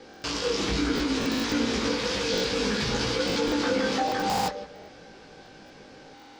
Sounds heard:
phone ringing, running water